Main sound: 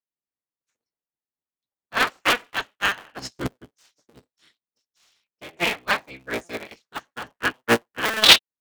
laughter